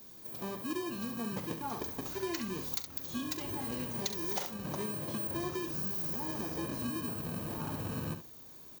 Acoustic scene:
car